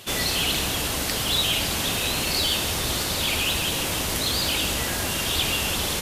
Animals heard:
Eastern Wood pewee, Red-eyed Vireo, Wood Thrush